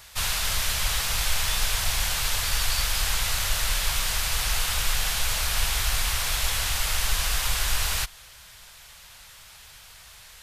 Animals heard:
Black-throated Green Warbler, Yellow-bellied Flycatcher